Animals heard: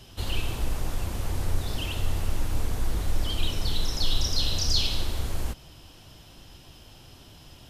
Ovenbird, Red-eyed Vireo